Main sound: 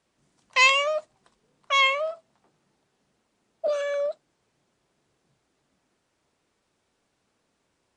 cat meow